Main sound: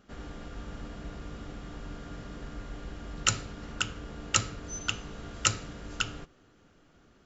valve